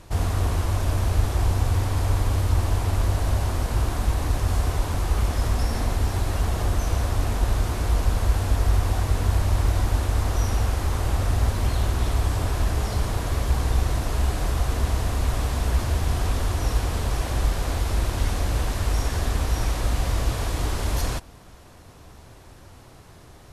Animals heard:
unidentified bird